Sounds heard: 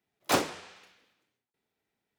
car, motor vehicle (road), vehicle